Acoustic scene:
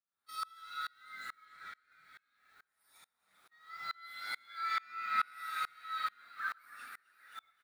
residential area